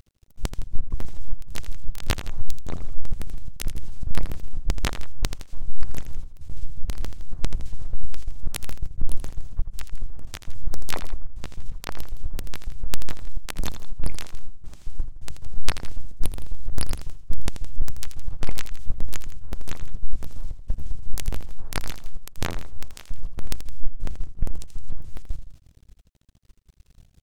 Noise Garden 08
1.This sample is part of the "Noise Garden" sample pack. 2 minutes of pure ambient droning noisescape. Noise interrupted with clicks.
electronic, soundscape